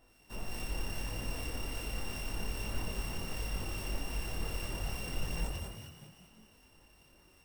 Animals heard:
Blackburnian Warbler